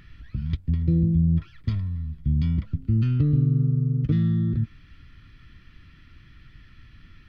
FunkBass GrooveLo0p Fm 5
Funk Bass Groove | Fender Jazz Bass
Funk, Soul, Bass-Groove, Bass-Loop, Synth-Loop, New-Bass, Bass, Fender-Jazz-Bass, Beat, Bass-Recording, Fretless, Drums, Funky-Bass-Loop, Jazz-Bass, Ableton-Bass, Logic-Loop, Groove, Fender-PBass, Funk-Bass, Ableton-Loop, Synth-Bass, Compressor, Bass-Sample, Hip-Hop, Bass-Samples, Loop-Bass